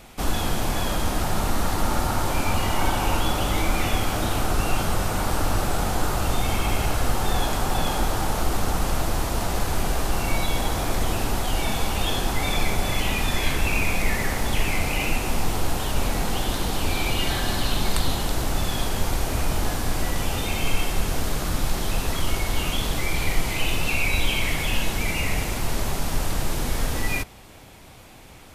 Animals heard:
Blue Jay, Ovenbird, Rose-breasted Grosbeak, Wood Thrush